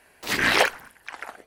Sludge Footstep 2
Squelch, Sludge, Footstep